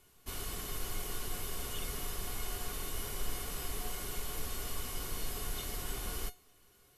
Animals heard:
House Finch